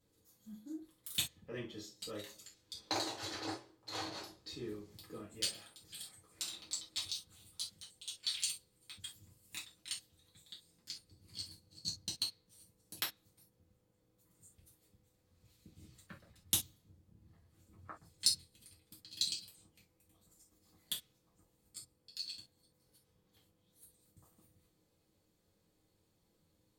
Lego Bricks Clicking and Mixing
Lego bricks clicking together and being stirred and moved around in a box. Microphone: Rode NTG-2. Recording device: Zoom H6.
clack, clacking, click, clicking, lego, legos, pile-of-legos